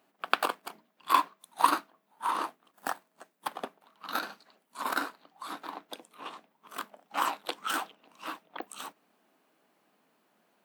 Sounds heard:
chewing and mastication